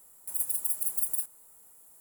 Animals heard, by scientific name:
Tettigonia viridissima